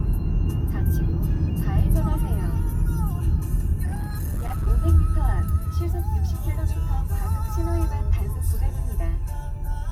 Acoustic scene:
car